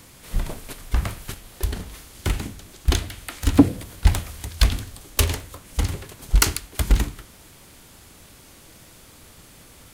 Recorded in Japan, Nagano, Ina, in a traditional Japanese farmhouse in the Japanese alps. Randomly walking around on tatami and wooden floors. An experiment recording footsteps in stereo (Zoom H2n recorder), hanging the recorder just above my feet. It's not perfect (too much background noise, sometimes some handling noises), but with the right editing I think you can get some cool samples out of this. Check out the other take as well.